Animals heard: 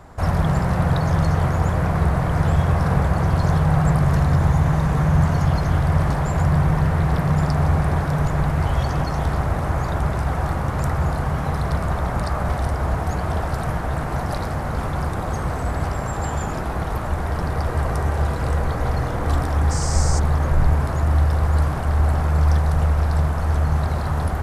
Black-capped Chickadee